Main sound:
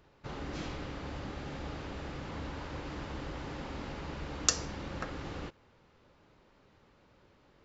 valve